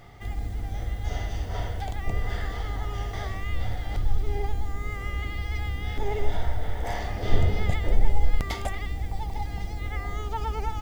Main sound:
mosquito